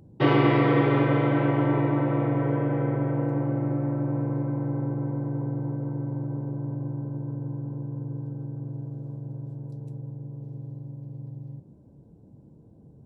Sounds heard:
gong, percussion, musical instrument, music